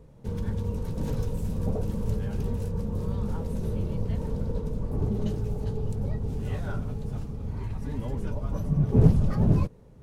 crowded train
A few minutes of a trainjourney on a fasttrain in Germany using the inside microphones of a Sony PCM-D50. Plenty of talk.